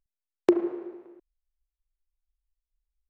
Bop Button
bop, button, interface